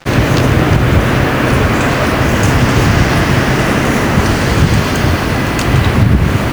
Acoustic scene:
street